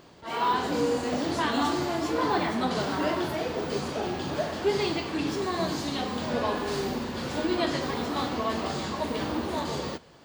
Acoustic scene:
cafe